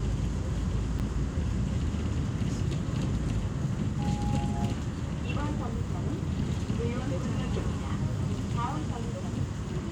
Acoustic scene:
bus